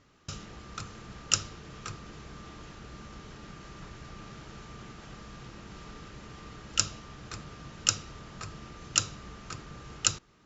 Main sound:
valve